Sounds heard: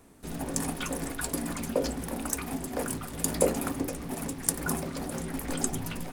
rain, water